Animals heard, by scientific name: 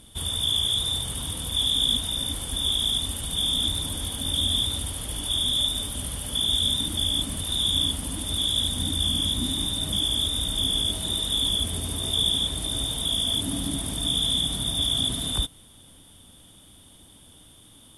Oecanthus pellucens